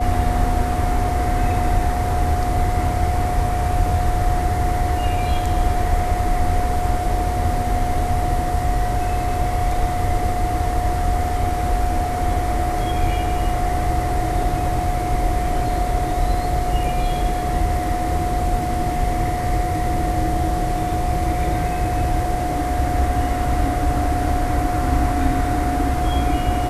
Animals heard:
Wood Thrush